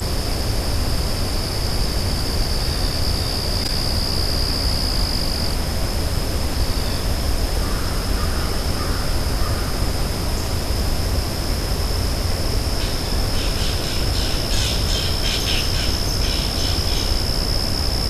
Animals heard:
American Crow, Blue Jay